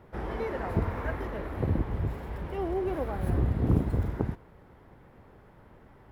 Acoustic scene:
street